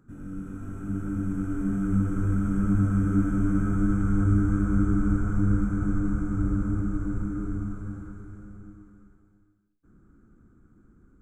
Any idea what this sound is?
Evil Choir
Pad sound, with a deep bassy vocal tone and slight reverberation to add to the spooky effect.
dirge, ambient, vocal, bass, pad, soundscape, choir, dark